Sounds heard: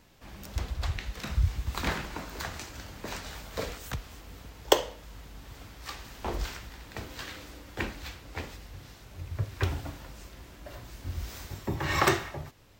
cutlery dishes, footsteps, light switch, wardrobe drawer open close